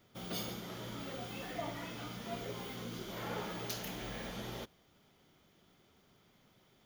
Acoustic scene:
cafe